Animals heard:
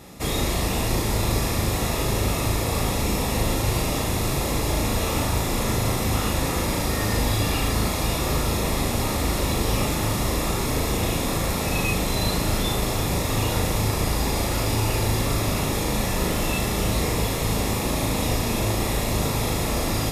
Dark-eyed Junco, Hermit Thrush, Red-eyed Vireo